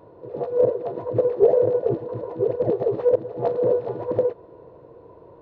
80 bpm Trance 23rd Century Attack loop 7
ATTACK LOOPZ 01 is a loop pack created using Waldorf Attack drum VSTi and applying various Guitar Rig 4 (from Native Instruments) effects on the loops. I used the 23rd Century kit to create the loops and created 8 differently sequenced loops at 80 BPM of 8 measures 4/4 long. These loops can be used at 80 BPM, 120 BPM or 160 BPM and even 40 BPM. Other measures can also be tried out. The various effects go from reverb over delay and deformations ranging from phasing till heavy distortions.